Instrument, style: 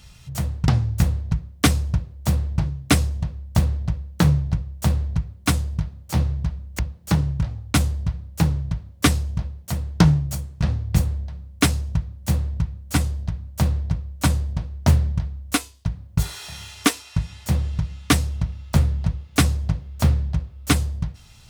drum kit, rock